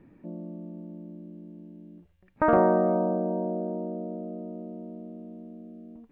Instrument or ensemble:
electric guitar